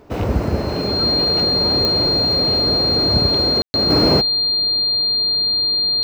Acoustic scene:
park